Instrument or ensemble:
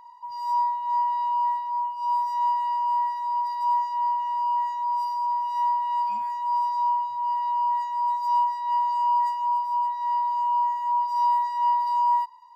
wine glasses